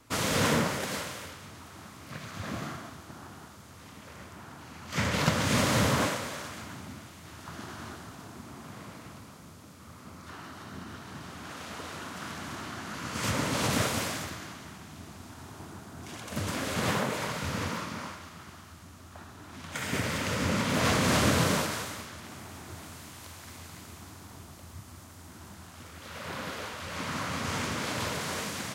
Waves splashing on a sandy beach. This sample is unusual in that the swell was strong but there was no wind at all. As a result, moments of relative quietness - during which you can hear sand moving, foam bursting, and very distant waves - emphasize the crushing of waves. This pattern gives (at least to me) the sensation of a big space around. Recorded near Punta del Moral, Huelva (Andalucia, S Spain) using a pair of Primo EM172 capsules (without windscreens, one over my chest, the other on my back), Fel preamp, and PCM M10 recorder.
beach, field-recording, ocean, sea, seashore, splash, surf, water, waves